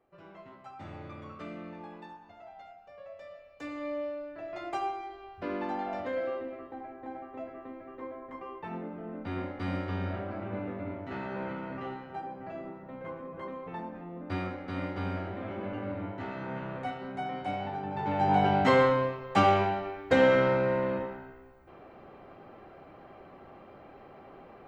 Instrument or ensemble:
solo piano